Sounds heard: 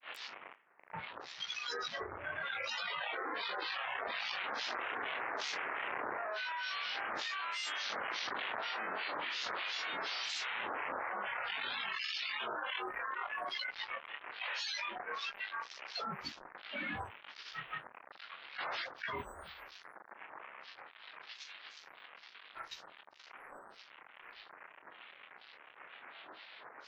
footsteps, light switch, phone ringing, window open close